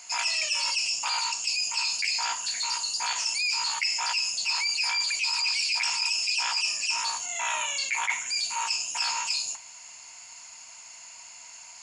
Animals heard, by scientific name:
Dendropsophus minutus, Dendropsophus nanus, Leptodactylus podicipinus, Physalaemus albonotatus, Pithecopus azureus, Scinax fuscovarius